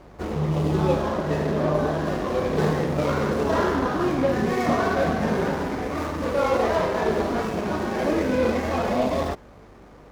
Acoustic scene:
crowded indoor